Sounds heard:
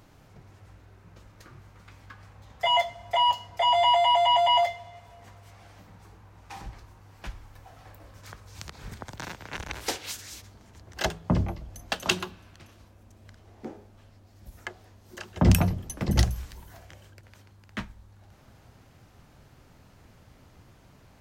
bell ringing, door open close, footsteps, keychain